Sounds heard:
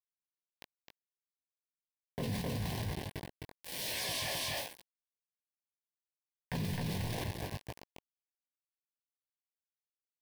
fireworks, explosion